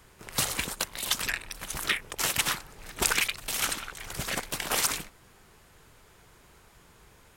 steps on wet area
Steps with rubber boots on a wet field.
Close up.
Differents soils, wet field, puddle, path with fallen leaves.
France jan2023
Recorded with schoeps cMC6 MK41
recorded on Sounddevice mixpre6
boots, countryside, feet, field, Field-recording, footstep, footsteps, meadow, rubber, soil, step, steps, walk, walking, water, wet